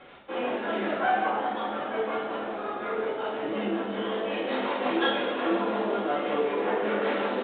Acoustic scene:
cafe